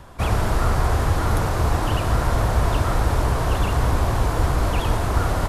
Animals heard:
American Crow, Red-eyed Vireo